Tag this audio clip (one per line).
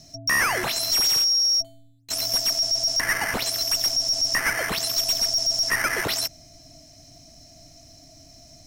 metalic
noise
synth